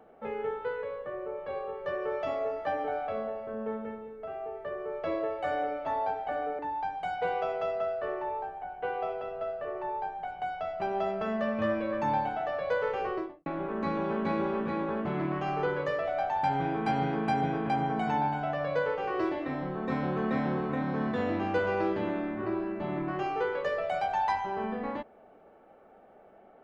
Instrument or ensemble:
solo piano